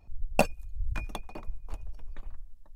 rock thrown off steep rocky cliff near Iron lakes just south of yosemite.
cliff, rock, throw